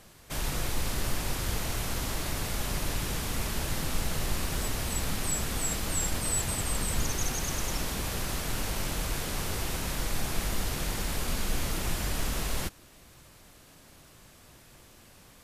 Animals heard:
Golden-crowned Kinglet